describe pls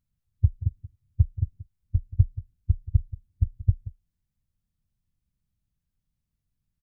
A simple heartbeat I made for a project, by clapping my hands close to a microphone.